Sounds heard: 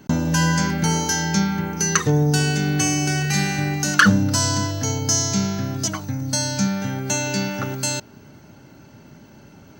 acoustic guitar, guitar, plucked string instrument, musical instrument, music